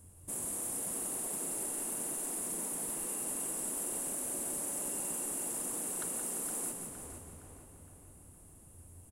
This sample was recorded at schafberg by vienna in the night.